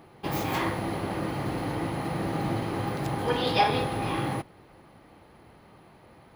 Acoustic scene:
elevator